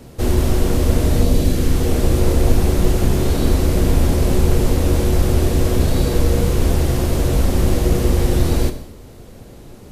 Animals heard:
Hermit Thrush